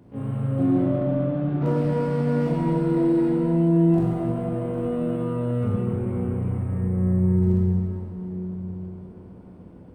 electric organ
This sound came out noisy before I realized and had placed
it here in the basket. I took a sine wave that was lower
in its original form than 440 hertz. I took subsamples and
changed the pitch, to create a very simple motif.